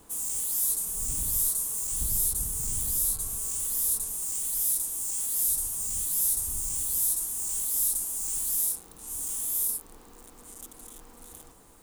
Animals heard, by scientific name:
Stenobothrus lineatus